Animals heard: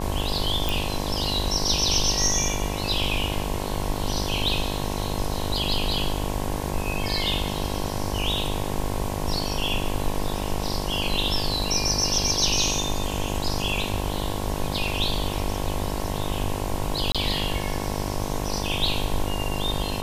Black-throated Blue Warbler, Hermit Thrush, Ovenbird, Red-eyed Vireo, Wood Thrush